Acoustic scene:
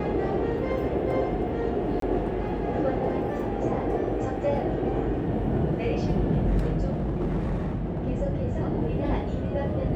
subway